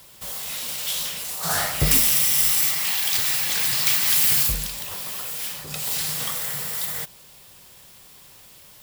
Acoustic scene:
restroom